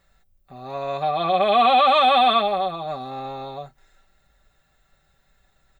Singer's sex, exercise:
male, scales